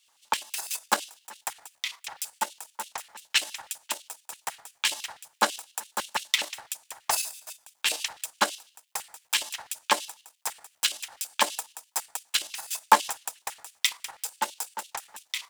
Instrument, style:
drum kit, funk